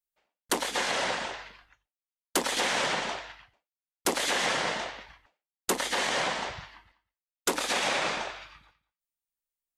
Rifle Shots
Shots from a Sako85 Hunting Rifle, has been noise-reduced so sounds a little bit metallic, but still more than servicable.